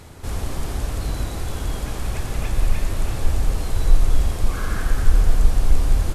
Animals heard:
Black-capped Chickadee, Red-bellied Woodpecker, unidentified bird